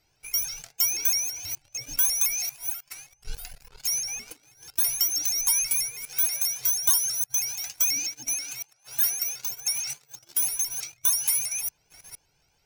A Christmas Angel Chimes sound, to spice up any Christmas Eve